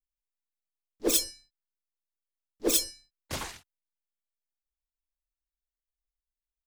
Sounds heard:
whoosh and swoosh and swish